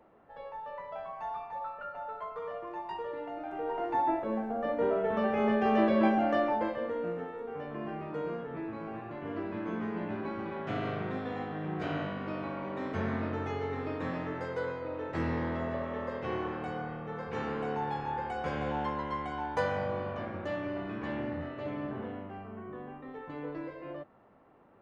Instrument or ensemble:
solo piano